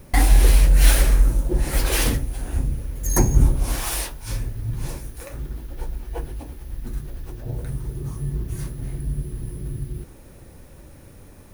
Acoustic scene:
elevator